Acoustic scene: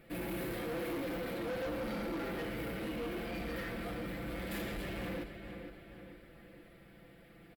subway station